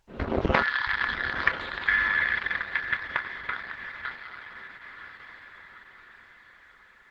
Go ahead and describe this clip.
Attacks and Decays - Single Hit 4
Very similar to "Single Hit 3" with a brighter high-end. Band-pass like timbre with very short attack followed by long processed decay tail. Very slow AM (sub-audio frequency) applied throughout.
synthetic, spectral, experimental, electronic, hit, sfx